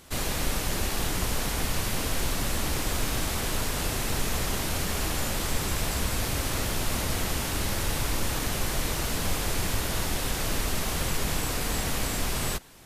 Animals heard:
Golden-crowned Kinglet, Yellow-rumped Warbler